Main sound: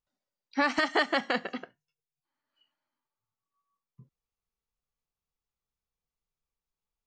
laughter